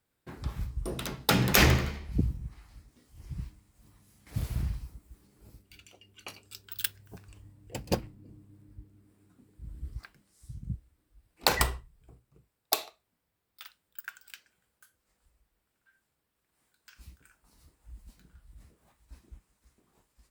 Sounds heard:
door open close, footsteps, keychain, light switch